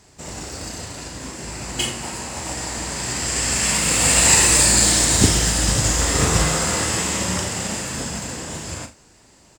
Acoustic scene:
street